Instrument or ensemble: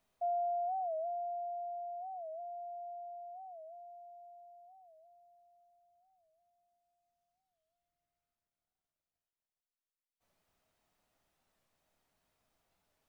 vibraphone